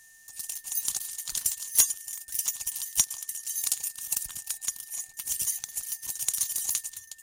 Sound created by shaking keys
keys, shake